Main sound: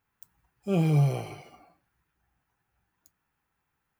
sigh